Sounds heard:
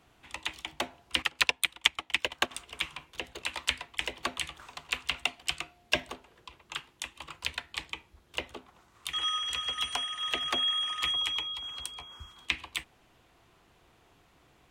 keyboard typing, phone ringing